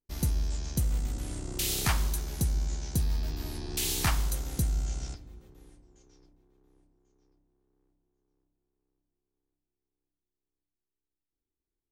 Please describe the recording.
2. part of the 2013 rave sample. Rave techno like instrumental loop